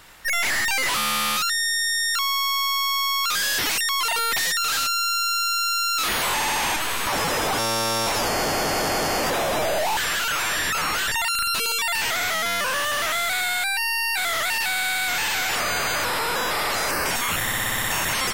glitchy modem-type noises #8, changing periodically a bit like sample and hold, random walk through a parameter space, quite noisy. (similar to #10 except more frenetic). these sounds were the results of an experimental program i wrote to see what could be (really) efficiently synthesized using only a few instructions on an 8 bit device. the parameters were randomly modulated. i later used them for a piece called "no noise is good noise". the source code was posted to the music-dsp mailing list but i can't find it right now.
synthesized, glitch, noisy